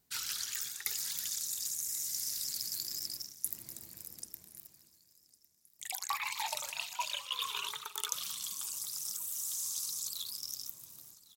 Sparkling water (Badoit) in a glass.
glass, noise, sound, water